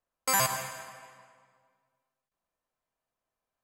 Reverb On Some Tones